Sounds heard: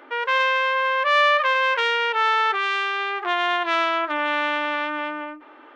trumpet, brass instrument, musical instrument, music